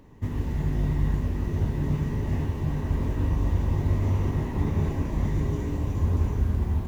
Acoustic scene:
elevator